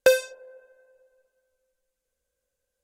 moog minitaur lead roland space echo